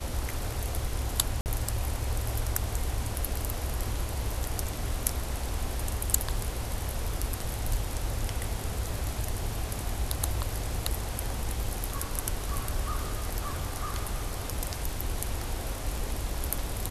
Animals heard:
American Crow